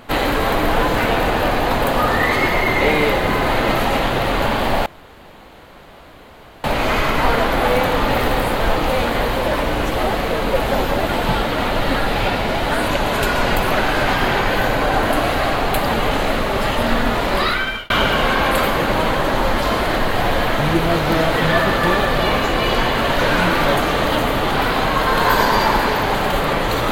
phnom penh's art deco central market (psar thmei in the local language, which translates as "new market") is a fascinating and intensely beautiful structure. on the inside as well as the outside. it is one of these buildings which consist of a central hall (domed in this particular case) with its unique sonic properties immediately striking the attentive listener upon entering.
this recording is intended to share this experience - a browse through the seemingly infinite amount of jewellery stalls. a sphere which tries to evoke eternal glamour and pride. grandeur. glistening jewels on cheap alloy. bling. heavenly voices seducing the shopper in a sacred place. enjoy.
the recording equipment for this session consisted of a roland R-05 solid state field recorder plus the roland CS-10EM binaural microphones.